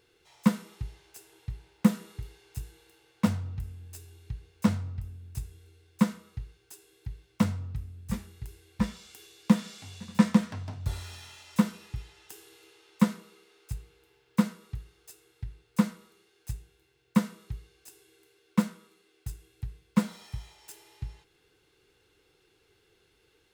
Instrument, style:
drum kit, rock